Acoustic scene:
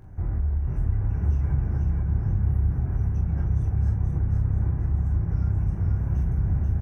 car